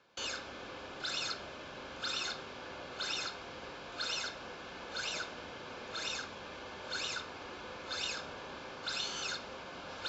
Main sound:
slide rail